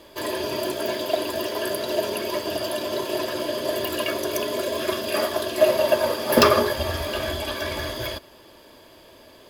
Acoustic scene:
restroom